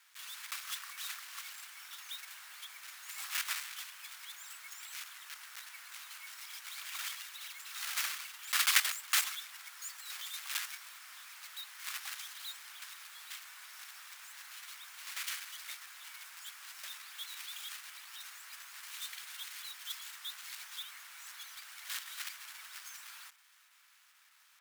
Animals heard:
Red-billed Firefinch, Red-cheeked Cordonbleu